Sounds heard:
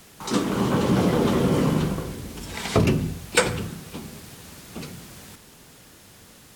sliding door, door, domestic sounds and home sounds